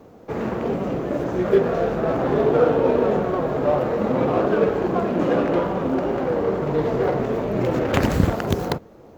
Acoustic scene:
crowded indoor